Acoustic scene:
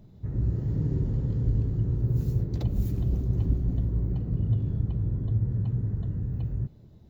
car